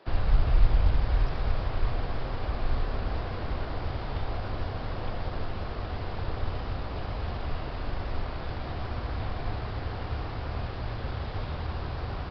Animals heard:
Black-capped Chickadee